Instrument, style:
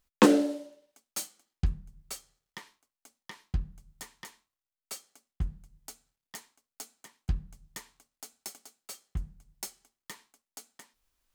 drum kit, reggae